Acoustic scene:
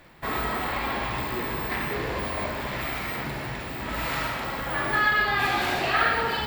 cafe